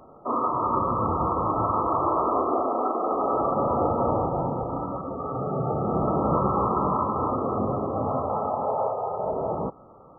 Huge Abstract Insects
Monstrous insects from another planet talking to each other. Scary! Sample generated via computer synthesis